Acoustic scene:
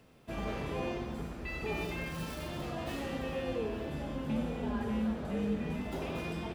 cafe